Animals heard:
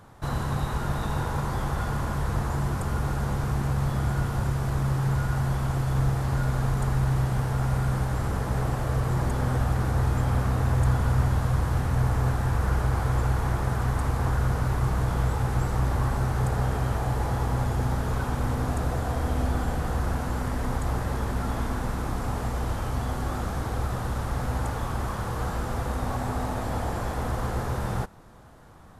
Blue Jay